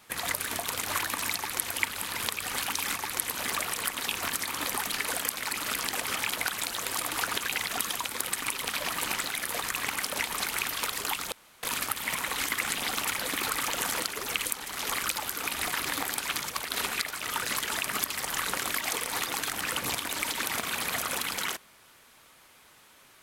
Recorded on a sunny day in southern Arizona hillside near Box Creek Cayon using a ZOOM 2
Water, rocks, creek, over, Running, Splash, babbling, Stream, brook